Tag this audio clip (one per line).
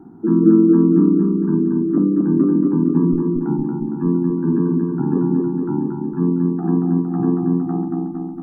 loop
ambient